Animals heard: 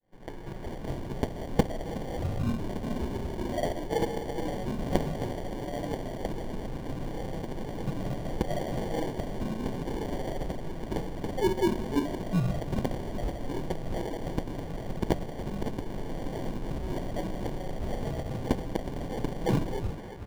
Apapane, Iiwi